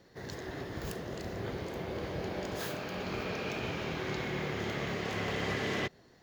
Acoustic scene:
residential area